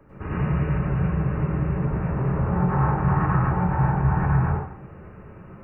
slow dark granulated drone sound with lots of delay and reverb, not much low tones
spooky, dark, drone, menacing